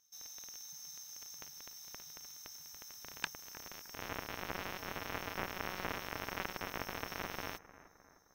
Recorded early September 2016, midnight, Kashiwa, Japan. Equipment: Zoom H2N on MS stereo mode.